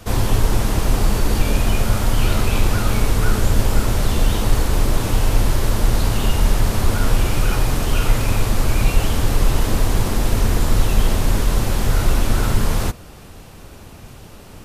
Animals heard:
American Crow, American Robin, Red-eyed Vireo